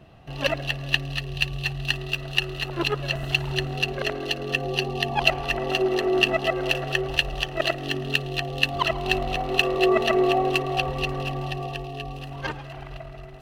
Creative Sounddesigns and Soundscapes made of my own Samples.
Sounds were manipulated and combined in very different ways.
Enjoy :)
Atmospheric, Clock, Mechanical, Mechanism, Perpetual, Sci-Fi, Sound-Effect, Soundscape, Synth, Ticking, Time, Timer